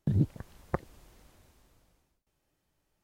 water swallow
swallowing the water
throat, swallow, water